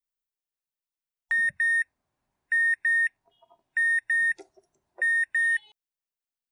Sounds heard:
alarm